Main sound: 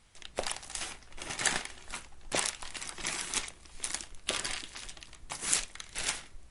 footsteps